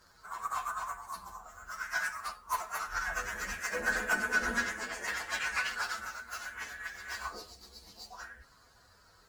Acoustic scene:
restroom